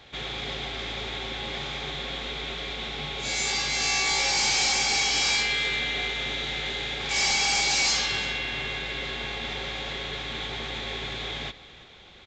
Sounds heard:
sawing, tools